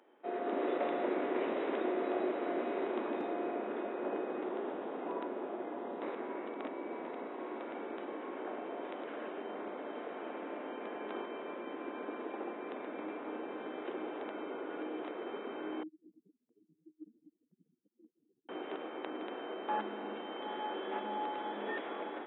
derelict-spaceship
Strange sci-fi ambience, lot's of details. Perhaps an old derelict spaceship slowly coming back to life?
alone, darkness, robot, space, spaceship, station